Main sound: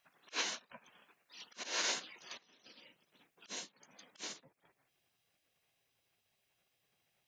sniff